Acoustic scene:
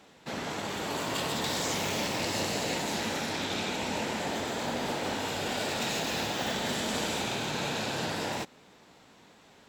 street